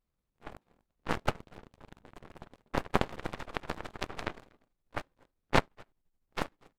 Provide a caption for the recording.
Indiana Jones Fire stick shake 2